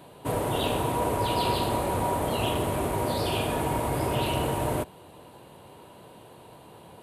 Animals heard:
Red-eyed Vireo